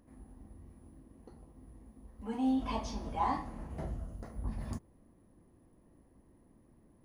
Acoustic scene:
elevator